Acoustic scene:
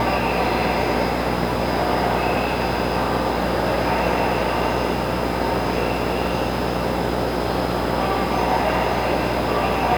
subway station